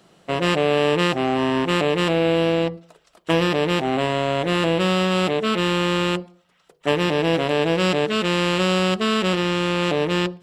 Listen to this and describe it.
Saxophone 2 - Tenor (unprocessed)
Konk Zooben low tenor saxophone melody.